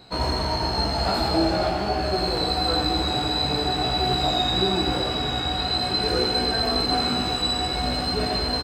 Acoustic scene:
subway station